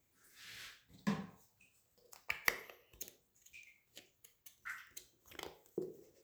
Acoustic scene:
restroom